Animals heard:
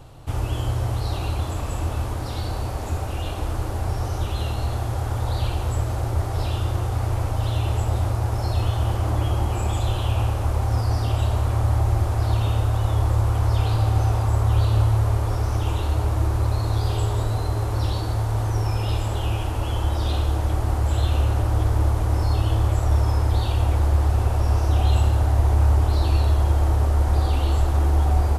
Eastern Wood-Pewee, Red-eyed Vireo, Scarlet Tanager, unidentified bird